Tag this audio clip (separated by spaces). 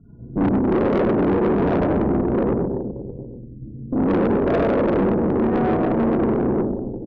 gurgle hungry pains stomach